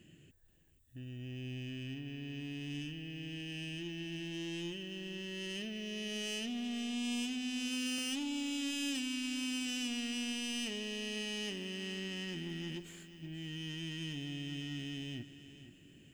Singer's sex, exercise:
male, scales